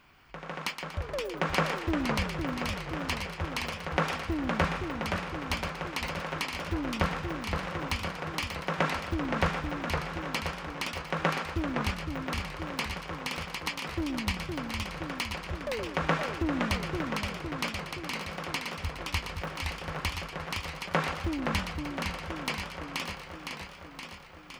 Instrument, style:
drum kit, neworleans